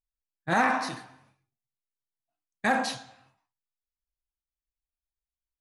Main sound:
sneeze